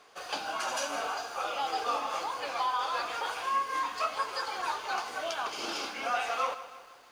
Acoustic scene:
restaurant